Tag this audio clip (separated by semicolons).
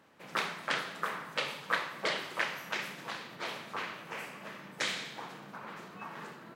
female; footsteps